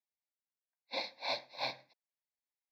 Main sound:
sniff